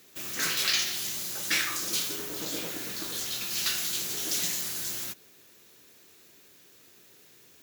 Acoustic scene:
restroom